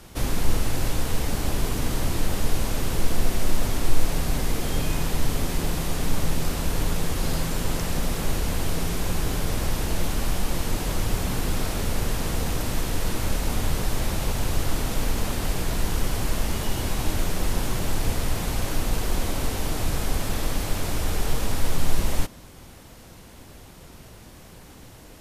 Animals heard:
Hermit Thrush